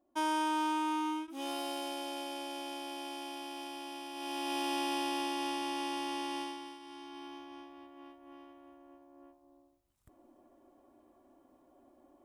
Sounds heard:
harmonica, musical instrument, music